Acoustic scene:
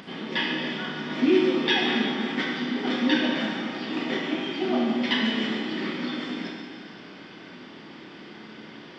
park